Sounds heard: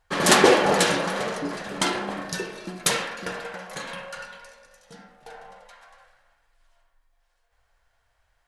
crushing